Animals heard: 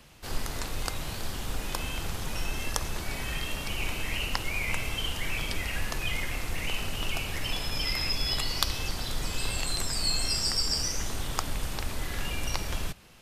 Black-and-white Warbler, Black-throated Blue Warbler, Black-throated Green Warbler, Eastern Wood pewee, Ovenbird, Red-breasted Nuthatch, Rose-breasted Grosbeak, Wood Thrush